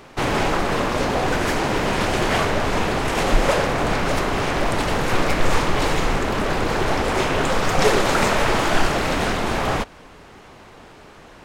on the dam of the Möhne Reservoir
Recording of the waves from one of the two houses on the dam of the Moehne reservoir. I had to shelter there, as the wind was too strong otherwise to do a decent recording. AT835ST microphone and Oade FR-2le recorder.